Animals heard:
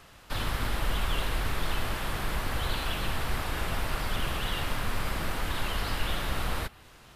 Red-eyed Vireo